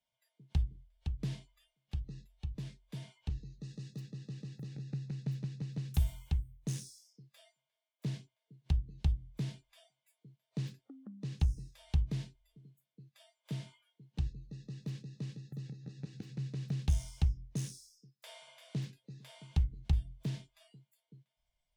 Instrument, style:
drum kit, rock